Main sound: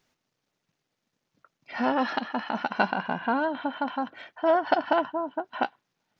laughter